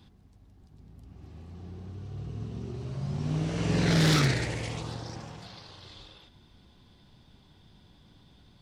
Diesel Drive by #3 MZ000007
Ford F350 highly modified diesel engine with after-market turbo drives past, another pass
Recorded with Marantz PMD660 & Sennheiser e835 Mic